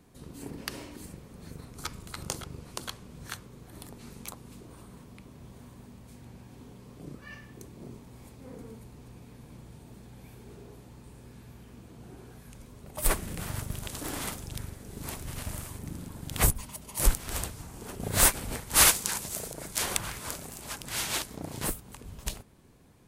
Raw unedited recording of me trying to record a cat with a DS-40.